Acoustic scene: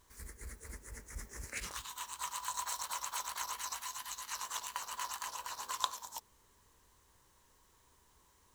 restroom